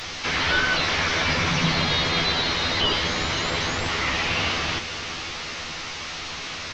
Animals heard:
Red-cheeked Cordonbleu